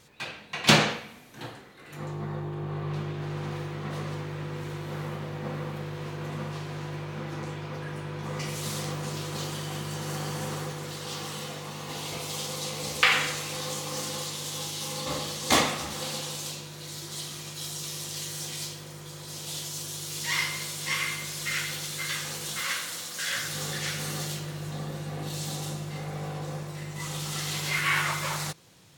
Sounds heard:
cutlery dishes, microwave, running water, wardrobe drawer open close